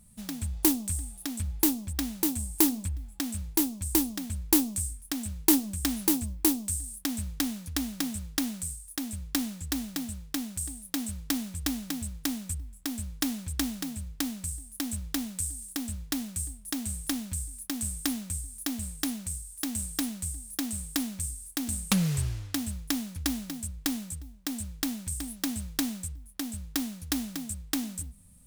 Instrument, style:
drum kit, afrocuban